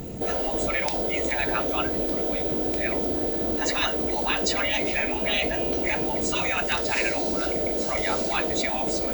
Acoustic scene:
car